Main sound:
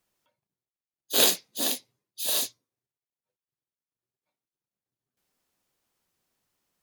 sniff